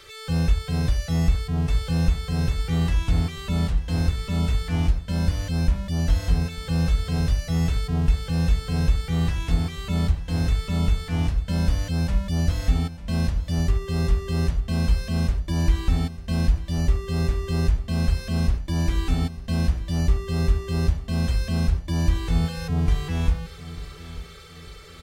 neon synth
beats, music, beepbox, synth, song, neon